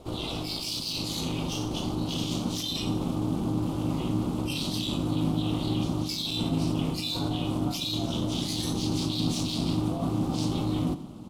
This is a small pet shop with parrots and another pets. It was recorded with Zoom H2N in the afternoon.
buying, pet-shop, birds, animales, pets, loros, animals, mascotas, screaming, parrots, pajaros, singing